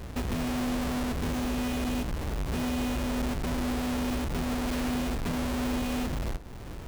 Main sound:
slide rail